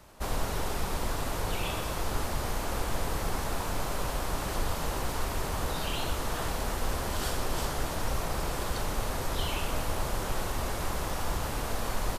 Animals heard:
Red-eyed Vireo